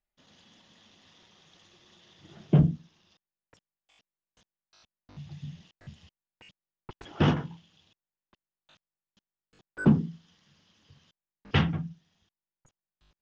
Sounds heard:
running water, vacuum cleaner, wardrobe drawer open close